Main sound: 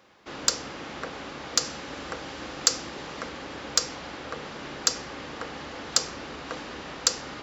valve